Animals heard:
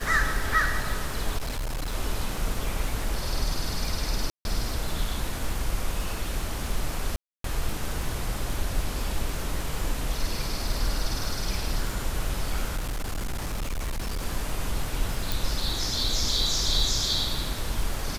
American Crow, Brown Creeper, Chipping Sparrow, Ovenbird